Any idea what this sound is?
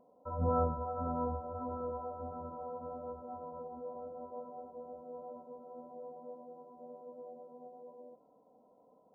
KFA19 100BPM
A collection of pads and atmospheres created with an H4N Zoom Recorder and Ableton Live